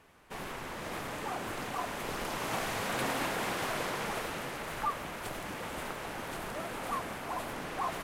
Content warning
I recorded this sound while walking to the firth of forth in Scotland near the town of Kirkcaldy. In the distance you can hear dogs barking.
seaside, waves, shore, beach, water, sea, coast, wave